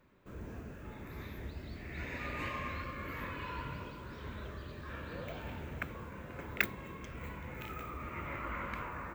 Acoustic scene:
residential area